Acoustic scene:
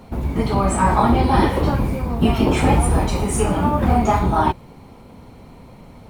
subway